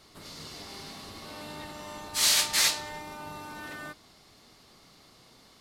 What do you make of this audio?
Train leaving station
Recorded on Marantz PMD661 with Rode NTG-2.
Platform recording of a train pulling out of an open-air station.
ambience, depart, departing, departure, field-recording, people, platform, rail, railway, railway-station, station, train, train-station